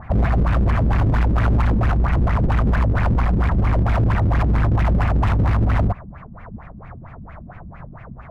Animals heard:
American Goldfinch